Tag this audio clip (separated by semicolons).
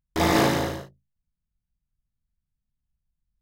gameaudio; alert; shoot; audacity; audio; game